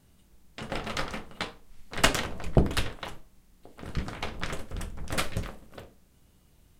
SFX for a door being locked, door handle jiggling